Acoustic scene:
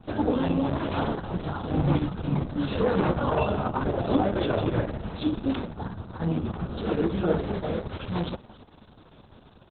crowded indoor